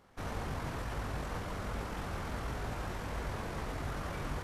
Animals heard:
Yellow-backed Oriole